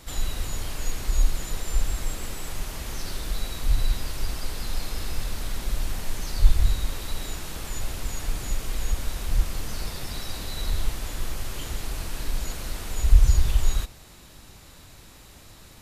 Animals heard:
American Robin, Golden-crowned Kinglet, Mountain Chickadee, Western Tanager, Yellow-rumped Warbler